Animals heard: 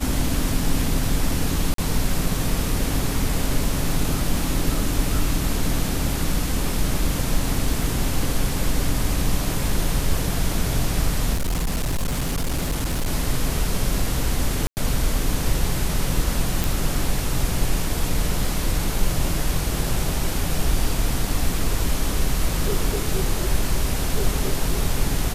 American Crow